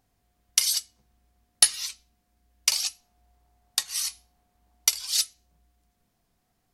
Metal Scraping Metal
Sound of two swords swiping against one another
metal, scraping, swords